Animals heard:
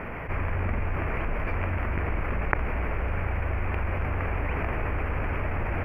Hawaii Amakihi